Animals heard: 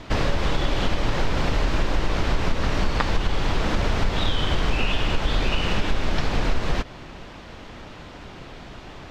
Red-eyed Vireo, Scarlet Tanager